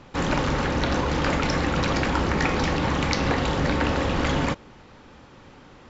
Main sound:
pump